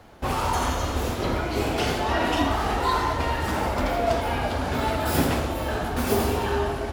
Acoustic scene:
restaurant